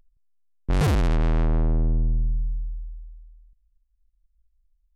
HK sawnOD Fsharp1
bass, blown-out, distorted, drum, f-sharp, hard, kick, noise, oneshot, overdriven, percussion